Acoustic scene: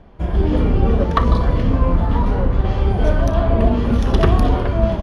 crowded indoor